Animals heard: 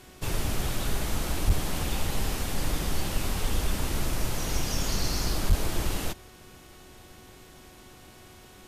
Chestnut-sided Warbler, Red-eyed Vireo